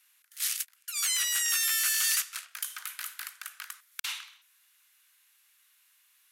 Soundscape LBFR Estella et bahar
Soundscape, Labinquenais, France